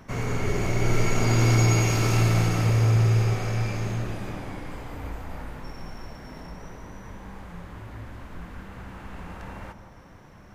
Haight St. Hummingbirds
Hummingbirds at our feeder overlooking Haight Street as traffic floats by three floors below on a sunny afternoon. Birds become audible after the MUNI bus passes by.